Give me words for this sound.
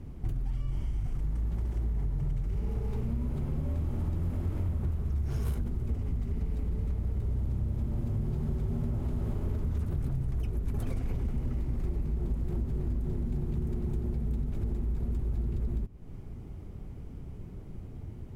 uaz469 inside 061015
Recording from inside the car named UAZ 469, russian military jeep. Car is going in late morning in city with calm traffic.
engine, city, car, field-recording, traffic